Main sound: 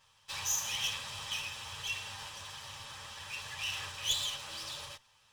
bird chirp